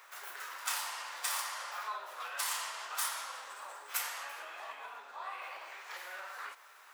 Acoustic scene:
crowded indoor